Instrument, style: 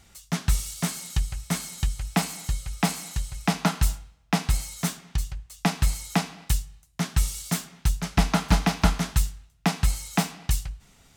drum kit, afrobeat